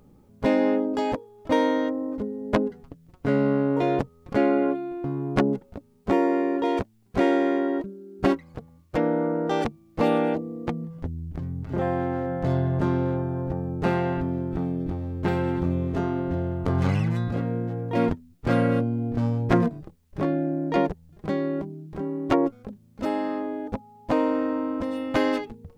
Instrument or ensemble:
acoustic guitar